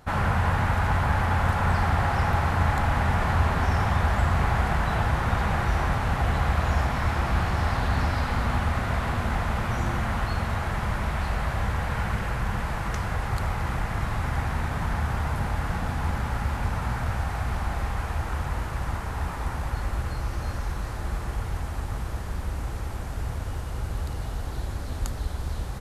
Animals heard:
unidentified bird